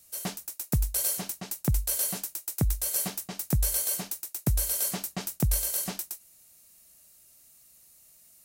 Drum loop played on Yamaha electronic drums, edited on audacity